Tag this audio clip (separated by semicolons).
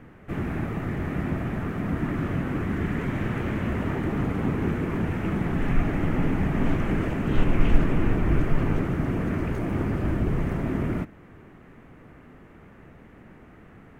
howl; wind; whistle